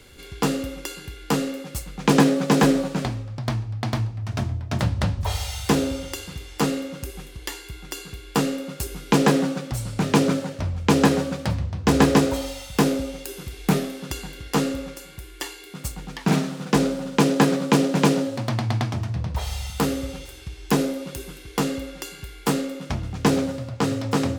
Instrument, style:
drum kit, rock